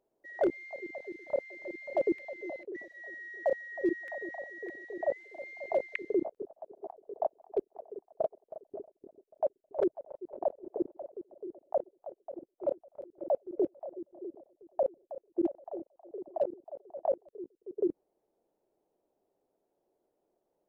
NAVY WHISTLE HEAVY SONAR
This is our rendition of heavy sonar looking for that enemy ship in the ocean. We thew in a bowswain's whistle just because that sounds like navy jargon in the mix. The pings are reworked bat chatter.